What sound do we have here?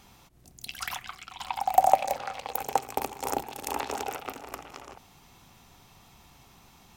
Can Beer Pour Liquid on glass mug setting empty can on table after edlarez
Pouring canned beer Liquid on to glass mug, setting empty can of beer to the side at wood counter table after pour. edlarez vsnr
Beer, Caned, fill, foley, glass, liquid, pour, pouring